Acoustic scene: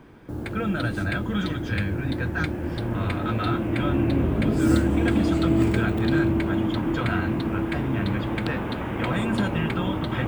car